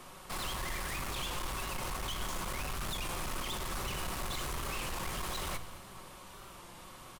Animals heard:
Black-headed Grosbeak